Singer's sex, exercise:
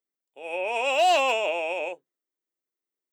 male, arpeggios